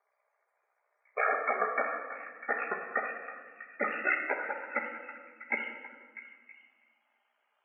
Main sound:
cough